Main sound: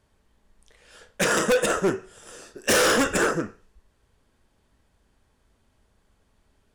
cough